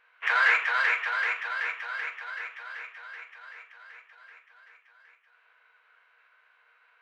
the light
chopped up vocal and processed with delay and a touch of distortion
delay, processed, vocal